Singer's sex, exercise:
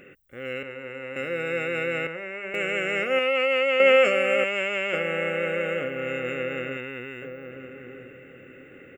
male, arpeggios